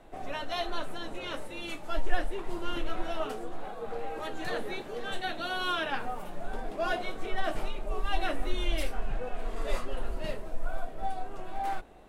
Street fair with salesman shouting
Sound of a street fair with a salesman shouting for selling apples and mangos with crowd noise. Portuguese language. Recorded in São Paulo city in Brazil, 2019.
brazil, rua, street-fair, vendedor